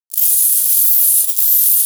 Mediterranean forest morning ambiance, lots of birds. Recorded near Bernabe country house (Cordoba, S Spain) using Primo EM172 capsules into FEL Microphone Amplifier BMA2, PCM-M10 recorder